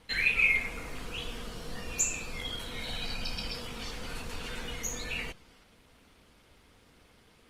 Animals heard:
Hawaii Amakihi, Red-billed Leiothrix